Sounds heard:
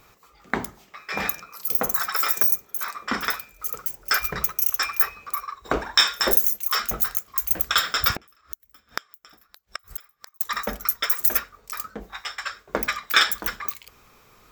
cutlery dishes, footsteps, keychain